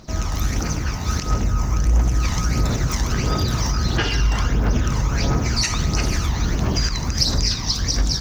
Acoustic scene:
park